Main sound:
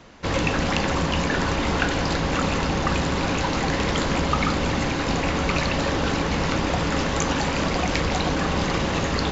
pump